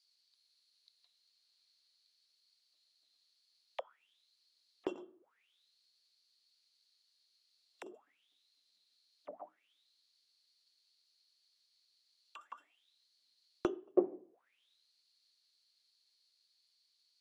Glass Bottles Foley
A recording of someone moving around a couple of large glass bottles on a shelf. Originally recorded as foley for a film project.
beer, foley, move, against, bottle, shelf, wine, glass